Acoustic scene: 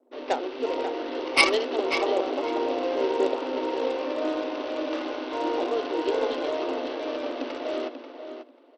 cafe